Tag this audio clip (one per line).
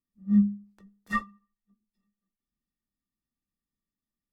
33cl
air
blow
blowing
blown
bottle
building-block
closed-end
columns
glass
one-shot
recording
resonance
resonant
sample-pack
samples
tone